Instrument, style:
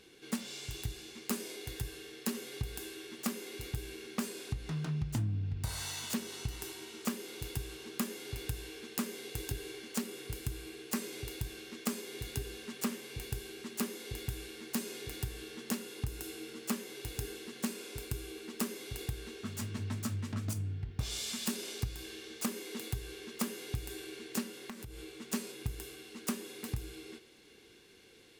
drum kit, rock